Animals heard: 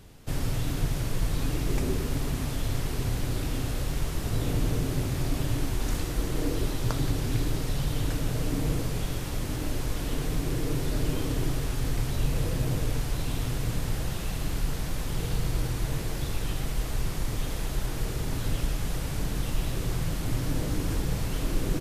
Red-eyed Vireo